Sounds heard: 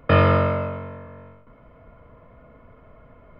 piano, keyboard (musical), musical instrument, music